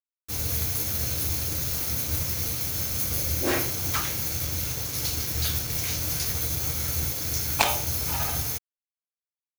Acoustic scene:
restroom